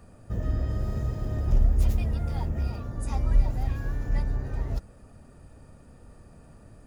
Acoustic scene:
car